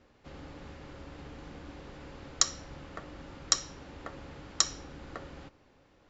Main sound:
valve